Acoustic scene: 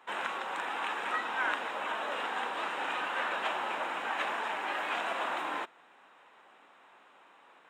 park